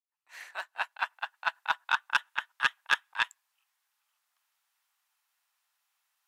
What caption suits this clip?
evil chuckle human laugh
the sound of a villain laughing
human, laugh, evil, laughter